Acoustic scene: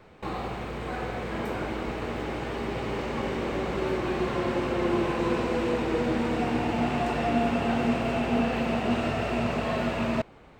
subway station